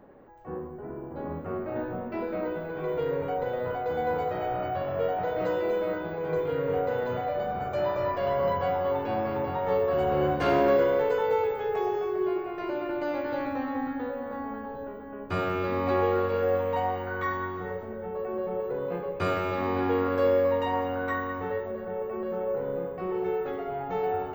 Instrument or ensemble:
solo piano